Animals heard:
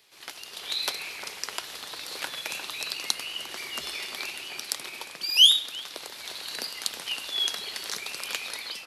Apapane, Iiwi, Omao, Red-billed Leiothrix